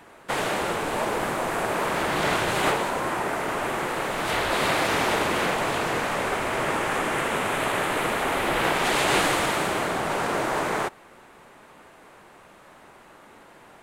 Recorded whilst sitting on Porthcurno Beach, Cornwall, England on a sunny but windy August afternoon. The tide was in and the waves were moderate, although they sound bigger on the recording. You can hear waves on the sand, rolling surf, kids playing and screaming and some seagulls. One of a series recorded at different positions on the beach, some very close to the water.
Cornwall, field-recording, ambience, nature, England, waves, soundscape, sea, beach, children-playing, atmosphere